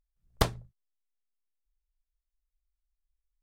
Golpe en madera
hit in wood sound
environment, hit